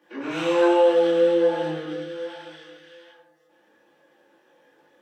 Created entirely in cool edit in response to friendly dragon post using my voice a cat and some processing.
cat, dragon, voice, animal, processed